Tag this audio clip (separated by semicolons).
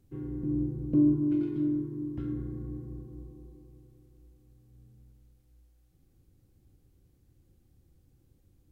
gong; resonant